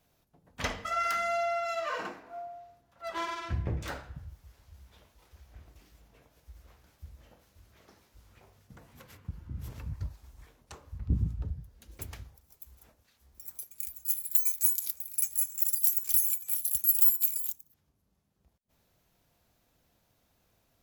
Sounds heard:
door open close, footsteps, keychain